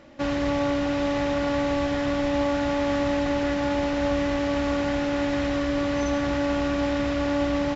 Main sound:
fan